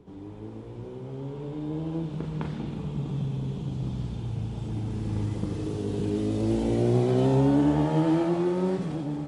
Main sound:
motorcycle